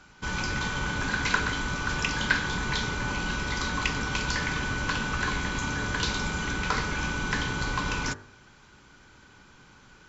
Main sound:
pump